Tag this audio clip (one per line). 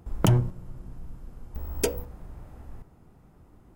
blip
tv
turn-on
turn-off
electronic
television
power-switch
off